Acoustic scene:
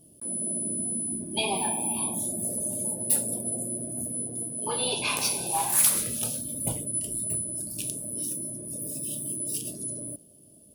elevator